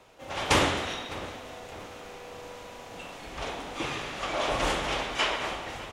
garbage.coll.serv.DS70P
truck approaching from right, rubbish containers slamming, voices,
glasses, one shout, and truck going away. Recorded with Sony stereo DS70P and iRiver iHP120/ por la derecha llega un camion, contenedores de basura golpeando, voces, cristales, un grito, y camion que se aleja
streetnoise, sevilla, city, lorry, rubbish, truck